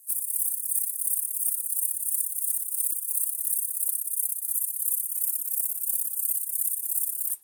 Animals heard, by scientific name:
Polysarcus denticauda